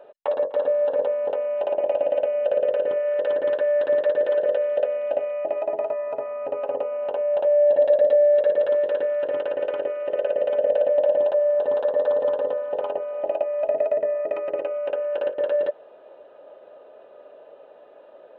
PIEDMONT NEW MEXICO
Electronics, Morse-Code, Science, Signal